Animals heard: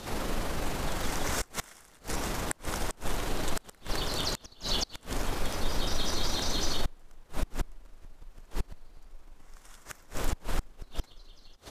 Ovenbird